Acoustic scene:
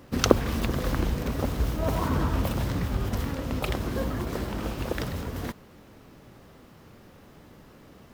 residential area